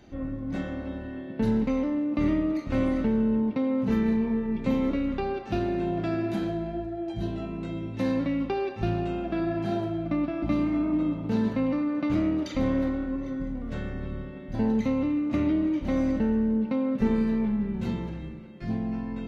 It`s slow, melodical and gently instrumental composition. Instruments, that`s i used in record: semi-hollow electric guitar "Musima record 17", acoustic archtop guitar "Lignatione", Midi piano keys and bass.
Here i`ve tried to convey a sentimental autumn mood with help of my guitars and keys.